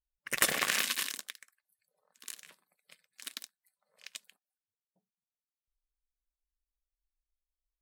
After the foot crushes the crackly thing, more pressure is applied (3 times) to achieve more crackles. This is actually a half egg-shell, but use your imagination What else might it be? See the pack description for general background.
bug, crack, crackle, crunch, crush, eggshell, egg-shells, grit, quash, smash, smush, squash, squeeze, squish